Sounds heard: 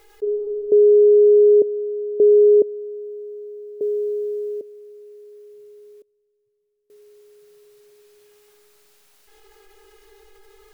keyboard (musical), musical instrument, music